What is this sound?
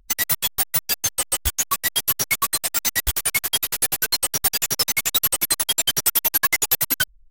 Metallic sound first granulated, then combfiltered, then waveshaped. Very resonant.`
comb, resonance, metal, waveshape, grain